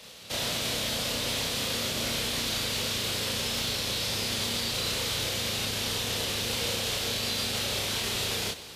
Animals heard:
Hermit Thrush, Magnolia Warbler